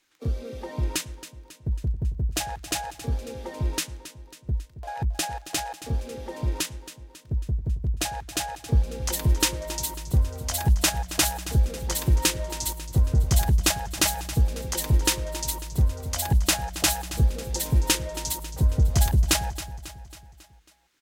A lo-fi beat.